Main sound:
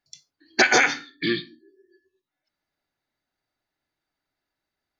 throat clearing